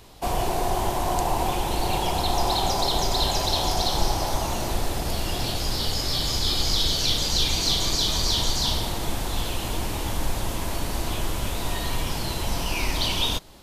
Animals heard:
Black-throated Blue Warbler, Ovenbird, Pine Warbler, Red-eyed Vireo